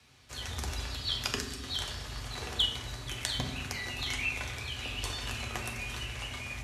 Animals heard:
Hawaii Amakihi, Red-billed Leiothrix